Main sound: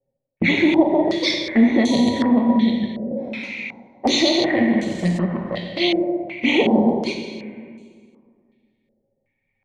laughter